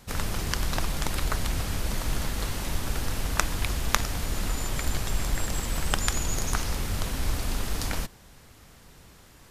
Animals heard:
Golden-crowned Kinglet